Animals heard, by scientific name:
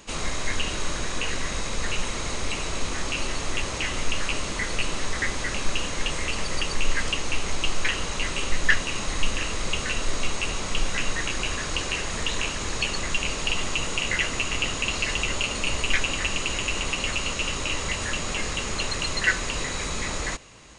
Boana bischoffi, Sphaenorhynchus surdus